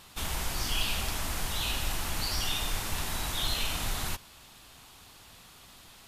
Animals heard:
Red-eyed Vireo